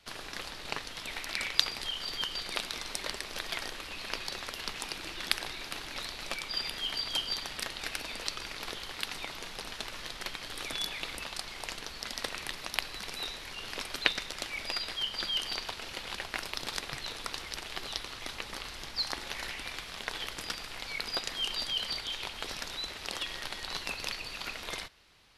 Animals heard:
Apapane, Omao